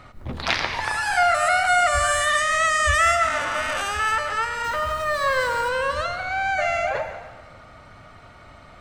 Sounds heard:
squeak